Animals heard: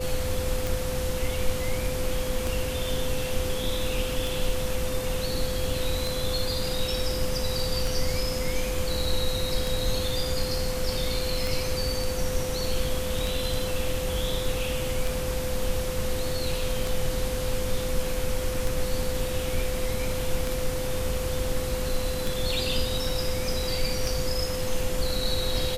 Eastern Wood pewee, Red-eyed Vireo, Scarlet Tanager, Tufted Titmouse, Winter Wren